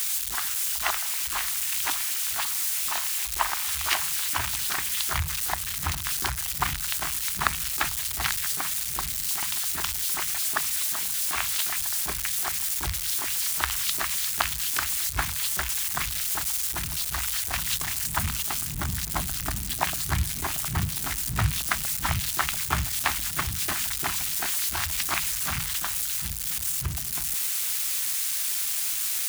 Walk on gravel, grass, wet grass and more. Short runs and start/stops as well.